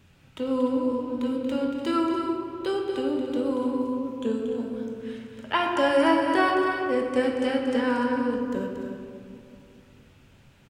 feminine voice freestyle scatting melody
female, girl, scat, singing, vocal, woman, human, melody, voice, sing, beat